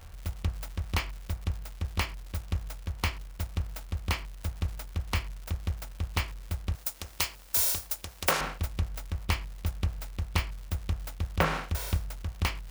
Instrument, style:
drum kit, rock